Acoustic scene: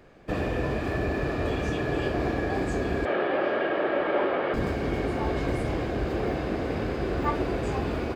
subway